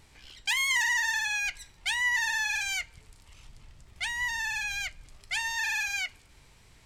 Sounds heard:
bird, wild animals, animal